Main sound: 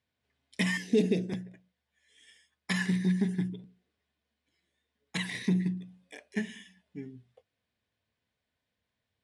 laughter